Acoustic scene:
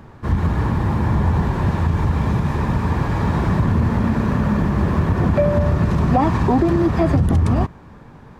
car